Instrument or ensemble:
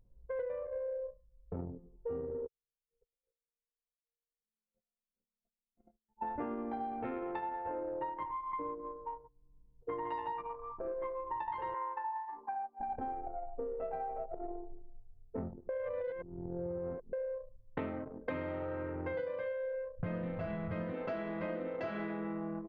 solo piano